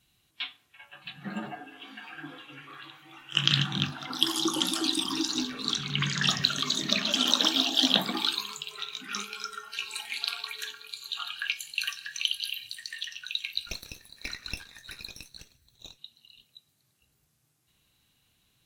Last water out
The water going out of bathtub.
flush, slurp, water